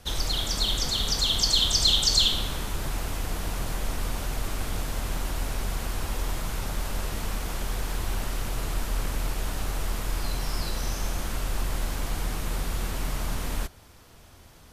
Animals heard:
Black-throated Blue Warbler, Ovenbird